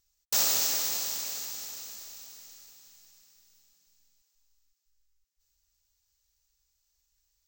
Klick Verbs-36
This is a random synthesized click-sound followed by a reverb with 200 ms pre-delay. I used Cubase RoomWorks and RoomWorks SE for the reverb, Synth 1 for the click and various plugins to master the samples a little. Still they sound pretty unprocessed so you can edit them to fit your needs.
crash, digital, downlifter, impuls-response, roomworks